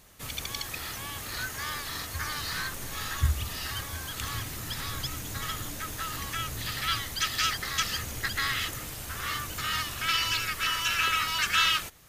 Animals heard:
Blacksmith Lapwing, Egyptian Goose